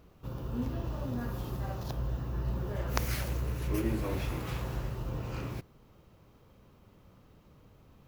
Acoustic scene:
crowded indoor